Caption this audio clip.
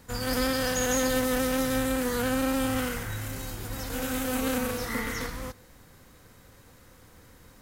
BirdsAnd Beees
Walking through my local woods , on the Lizard Peninsula, Cornwall, mainly birds with loud bees.
I had the Mic on a selfie stick and was holding it close to the bees, the birds were loud still